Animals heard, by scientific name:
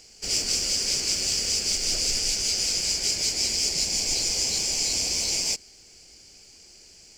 Cicada orni